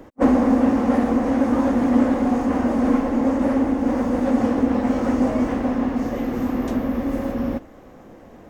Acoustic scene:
subway